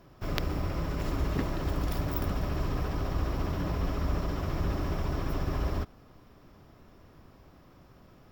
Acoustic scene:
bus